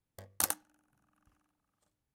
Recorded knifes blades sound.